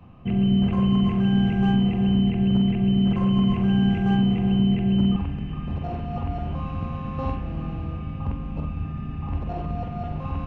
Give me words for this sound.
A collection of repeated sounds that could be generated by machines or electrical equipment. These sounds reflect futuristic or science fiction machines.
Sci-Fi, Electronic, Space-Machine, Machine